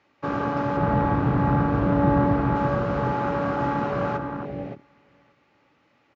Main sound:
fan